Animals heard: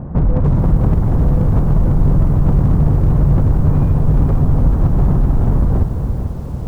Dark-eyed Junco, Hermit Thrush, Mourning Dove, Ovenbird